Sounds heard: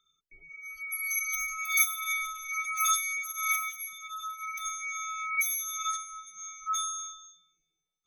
musical instrument, music